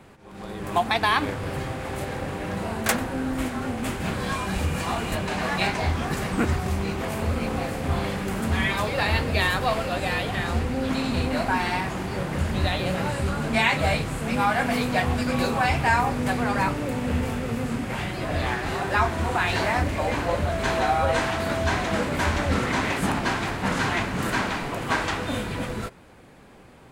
SEA 11 Vietnam, Ho Chi Minh City, Street atmo at Street restaurant (binaural)
Street ambience in a street restaurant in Ho Chi Minh City / Vietnam,
Vietnamese voices, music from loudspeakers, traffic, construction site in the background,
Date / Time: 2017, Jan. 08 / 20h16m